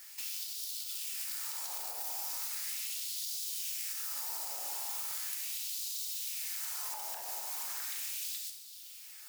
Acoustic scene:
restaurant